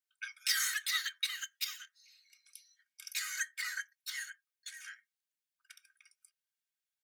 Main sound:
cough